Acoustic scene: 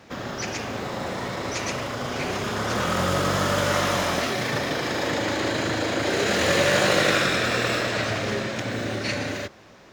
residential area